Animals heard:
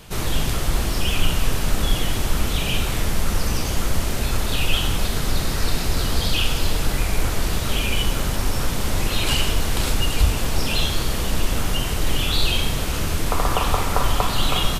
Ovenbird, Red-eyed Vireo, Winter Wren, Yellow-bellied Sapsucker